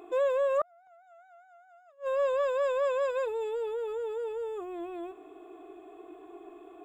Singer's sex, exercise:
female, arpeggios